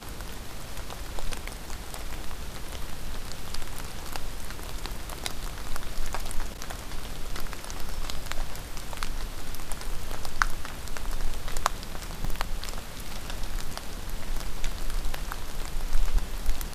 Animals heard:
Black-throated Green Warbler